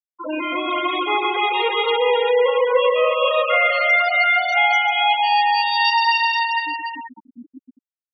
Baroque Phrases on Violin. Improvising on a Whole G Major Scale while Ornamenting.